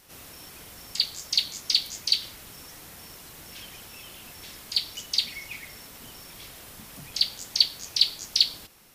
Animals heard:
Gray-backed Camaroptera